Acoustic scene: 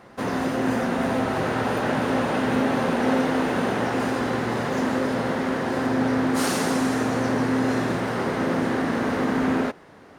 subway station